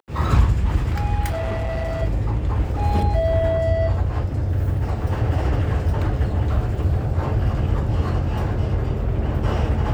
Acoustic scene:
bus